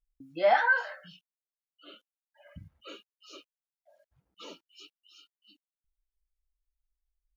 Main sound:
sniff